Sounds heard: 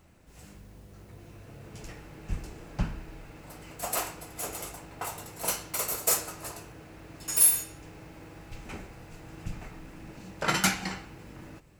cutlery dishes, footsteps, microwave